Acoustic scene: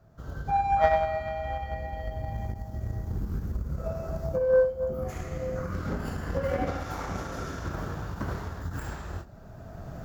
elevator